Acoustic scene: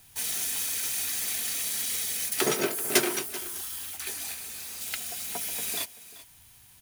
kitchen